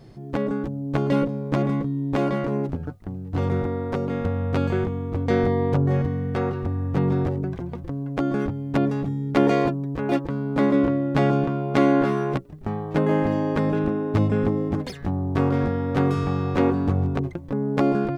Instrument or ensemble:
acoustic guitar